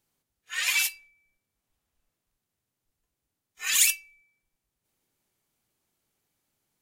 Sword Simulations
A stereo recording of a sheathed carbon steel pruning saw that sounds a bit like a sword. Sheathing and unsheathing to begin with then stroking and hitting with a file. Rode NT-4 > Fel battery pre-amp > Zoom H2 line-in.
blade, ching, cinematic, knife, metallic, scabbard, scrape, sheath, silky, steel, stereo, sword, ting, xy